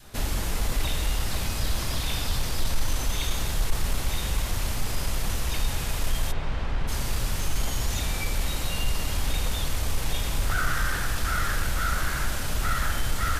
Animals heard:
American Crow, American Robin, Black-throated Green Warbler, Hermit Thrush, Ovenbird